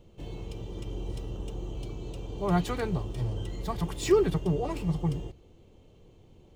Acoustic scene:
car